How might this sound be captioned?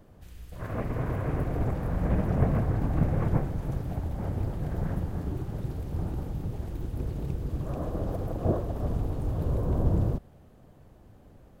Thunder, distant cracking and rolling, light rain, wind, Toronto. Roof mounted CS-10EM mics.